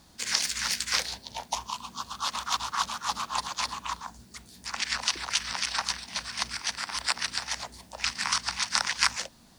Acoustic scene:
restroom